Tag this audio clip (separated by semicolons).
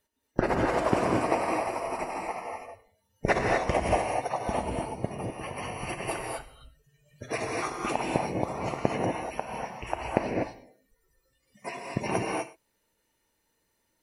paper; writting; pencil